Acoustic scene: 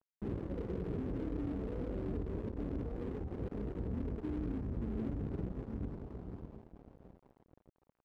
crowded indoor